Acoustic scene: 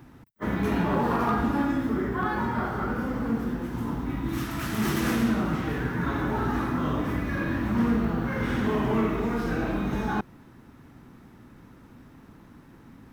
cafe